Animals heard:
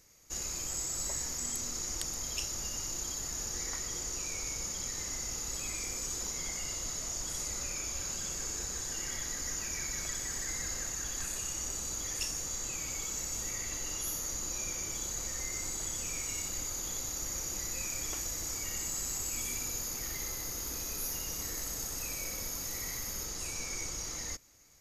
Buff-throated Woodcreeper, Hauxwell's Thrush, unidentified bird